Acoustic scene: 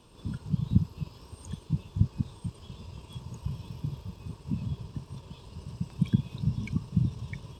park